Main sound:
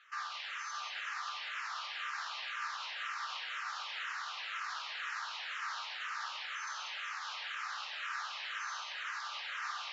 pump